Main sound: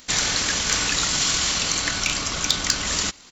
pump